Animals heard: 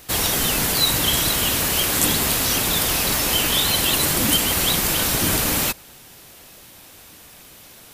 Red-backed Scrub-Robin